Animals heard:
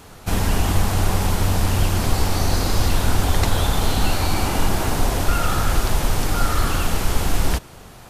American Crow, Black-throated Blue Warbler